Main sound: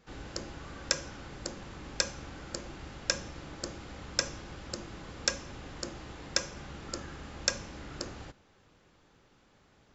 valve